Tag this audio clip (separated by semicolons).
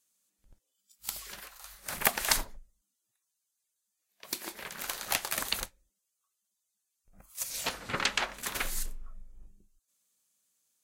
book; flick; flip; newspaper; notebook; page; pages; paper; read; reading; sound; turn-over